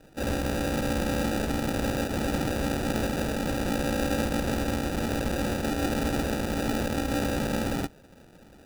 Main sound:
fan